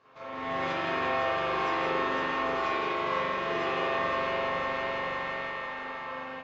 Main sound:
slide rail